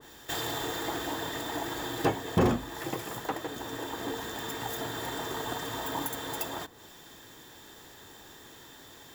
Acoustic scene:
kitchen